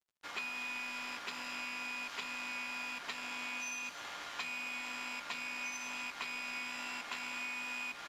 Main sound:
slide rail